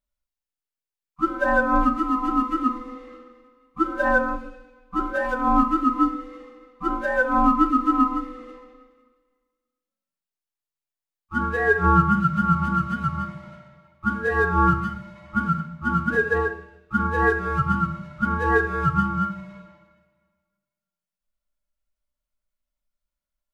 This is sort of a laugh like noise. Created using amSynth, JackRack and LV2, Laspa filters. Pretty funny sounding! LOL!
Laugh, noise, synthetic, Vocal-like, weird